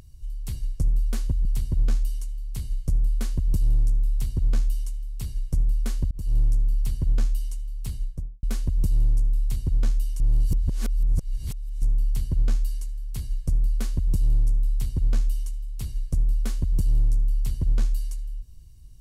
sewer cap2 90bpm
dragging bassline, good groove, produced in reason......